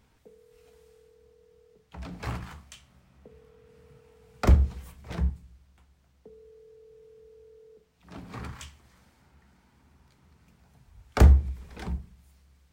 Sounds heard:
phone ringing, window open close